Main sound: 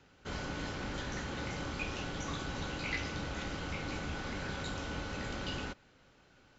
pump